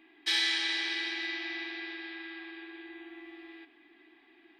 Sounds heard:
crash cymbal, cymbal, percussion, musical instrument, music